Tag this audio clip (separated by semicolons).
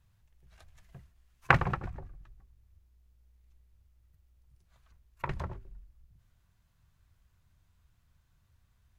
field-recording; impact; pallet; wood